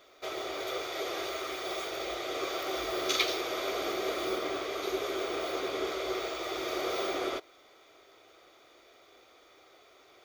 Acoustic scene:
bus